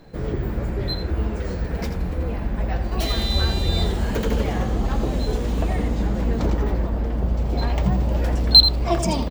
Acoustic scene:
bus